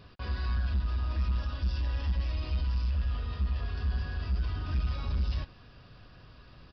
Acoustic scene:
car